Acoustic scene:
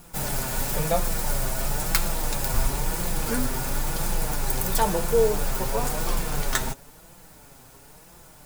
restaurant